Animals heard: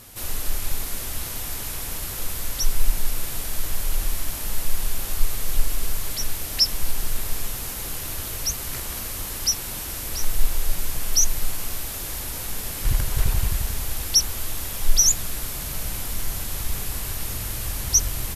White-crowned Sparrow